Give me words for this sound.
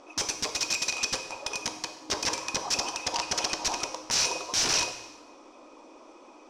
tab as can shakes